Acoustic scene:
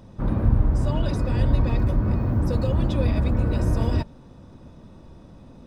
car